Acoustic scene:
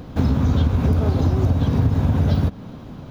residential area